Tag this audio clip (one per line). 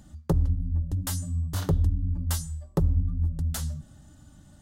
beat
electro
loop
drum